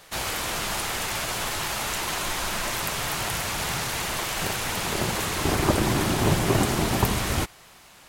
Summerstorm Munich2 LR
Awaken by a summerstorm at 5 in the morning -- I used the opportunity to record some nice rain with thunders in the back...Hope it is useful. Adapted the controllers sometimes in beetween - so listen carefully and don't be surprised by some volumeshifts...
Donner, field-recording, film, noir, normal, rain, rainstorm, Regen, Sommergewitter, Summerstorm, thunder, thunderstorm